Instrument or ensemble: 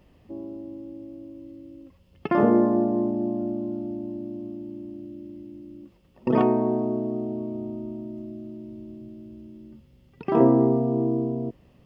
electric guitar